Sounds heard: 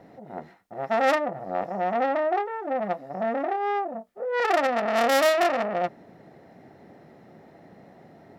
brass instrument, musical instrument, music